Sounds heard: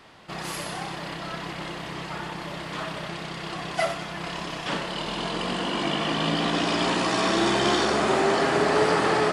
motor vehicle (road), vehicle